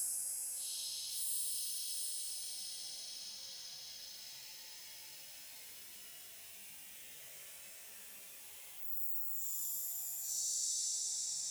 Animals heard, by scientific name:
Sorapagus catalaunicus